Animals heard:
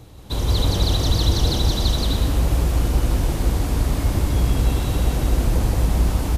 Hermit Thrush, Ovenbird